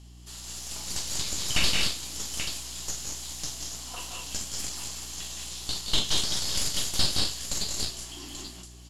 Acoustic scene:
restroom